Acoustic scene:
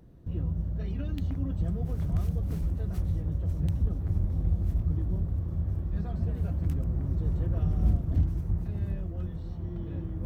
car